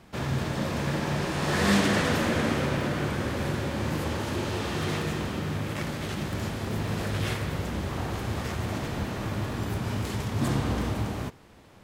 Sitting on a bench inside the church of Santa Maria Dell’Anima, listening to the few people walking through and the occasional car or motorbike outside. Recorded with a Zoom H4 on 12 June 2008 in Rome, Italy.
anima, church, dell, field-recording, footsteps, italy, maria, murmur, rome, santa, traffic